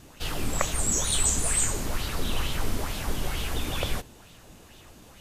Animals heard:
Blackburnian Warbler, Red-eyed Vireo